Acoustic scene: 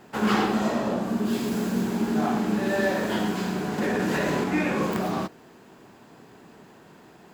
restaurant